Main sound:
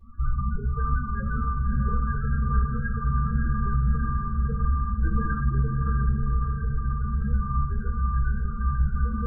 fan